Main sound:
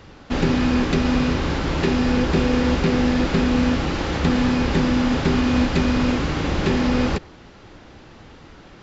slide rail